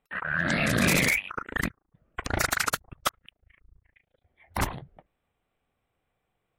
Gassy Fart
butt, fart, gas, gross, poop